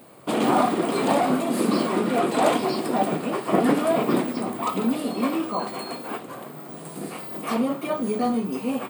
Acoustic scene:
bus